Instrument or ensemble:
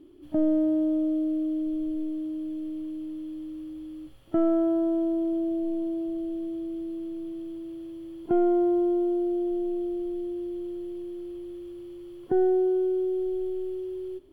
electric guitar